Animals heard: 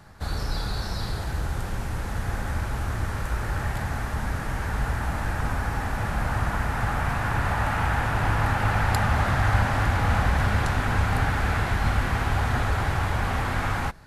Common Yellowthroat